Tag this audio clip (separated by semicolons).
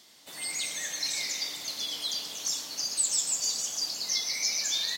ambiance; field-recording; ambient; birdsong; bird; birds; ambience; nature; spring